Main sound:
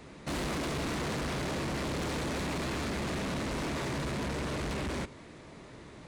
waves